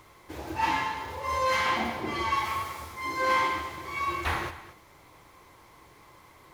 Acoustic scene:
restroom